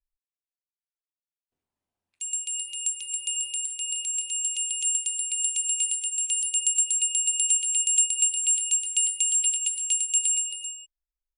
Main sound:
bell